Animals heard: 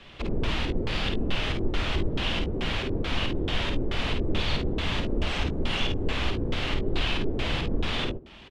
Blackburnian Warbler, Red-eyed Vireo